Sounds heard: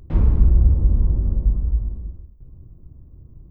boom, explosion